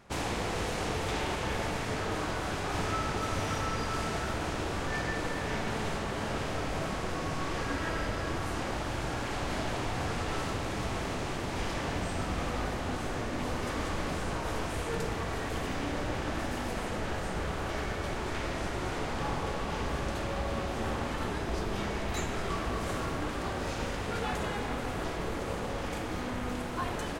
winkel centrum 2 AB
Shopping mall , recorded with DPA miniatures AB setting